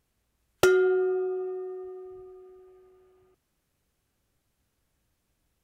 hit a pan